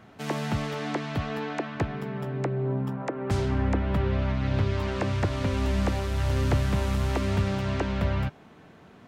Space blueberry picking music - helps you to find the berries on distant planets
soundtrack, ambient, music, synth, electronic